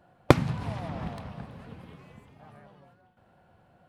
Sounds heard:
fireworks, explosion